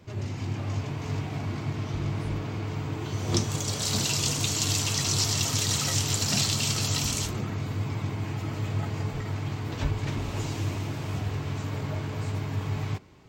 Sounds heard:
microwave, running water